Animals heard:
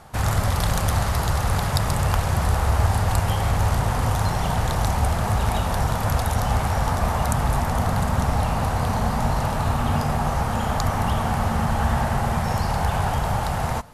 Gray Catbird